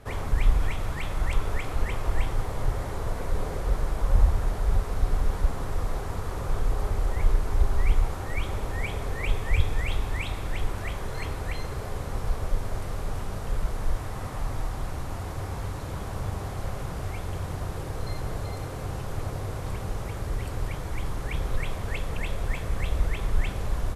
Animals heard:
Blue Jay, Northern Cardinal